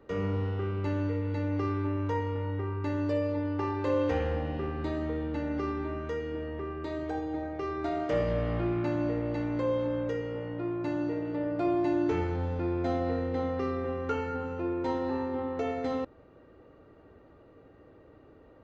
Emotional Piano
emotional-piano, drama, emotional, awesome, piano